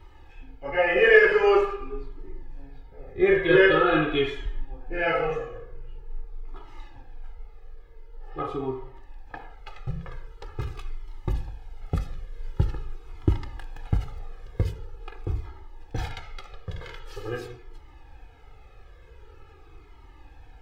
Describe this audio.
BLODIGT AT04 1